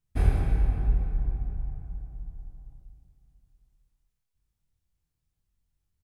Large sets of industrial lights turn on. Created by mixing sounds by FreqMan and some of my own sounds.